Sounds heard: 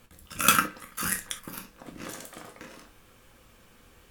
chewing and mastication